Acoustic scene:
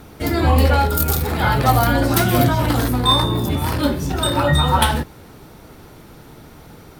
crowded indoor